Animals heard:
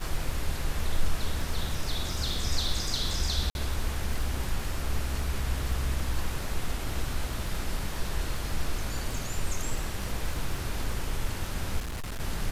Blackburnian Warbler, Ovenbird